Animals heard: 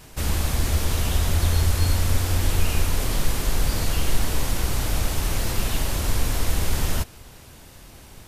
Red-eyed Vireo